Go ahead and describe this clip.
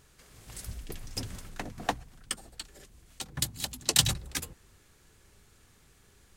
Car door open, key, engine
automobile, car, close, closing, door, drive, engine, key, motor, open, opening, vehicle